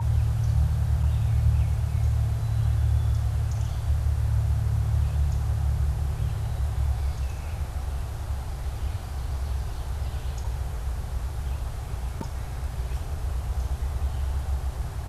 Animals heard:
unidentified bird